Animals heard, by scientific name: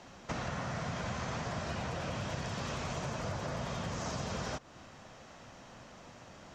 Tettigettalna argentata